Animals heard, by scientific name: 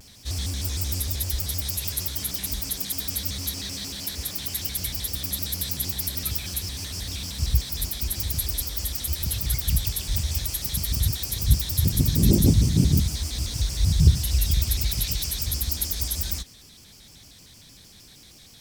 Tettigettalna argentata